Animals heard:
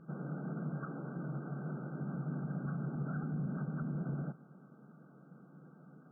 Montezuma Oropendola